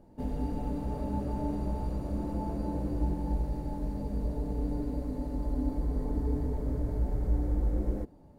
Shadow Maker-Garden
Now take a look out of a window and see the old and haunted garden.
What you hear is the sound of an old mystic Engine, or something else, i don´t know. it haunts this old house for almost ten years. Will you discover the truth of tze old Stairs leading up on the next floor? I made it with Audacity. Use it if you want, you don´t have to ask me to. But i would be nice if you tell me, That you used it in something
Horror, Creature, Maker, Film, Free, Sound, Creepy, Dark, Public, Cinematic, Drone, Shadow, Halloween, Evil, Cellar, Movie, Nightmare, Passing, Ambiance, Atmosphere, Engine, Entrance, Scary, Hall, Ambient, Light, Spooky, Ghost, Ambience, Fantasy